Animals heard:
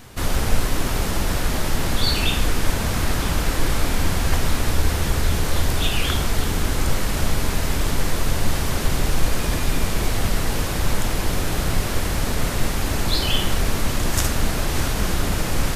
Red-eyed Vireo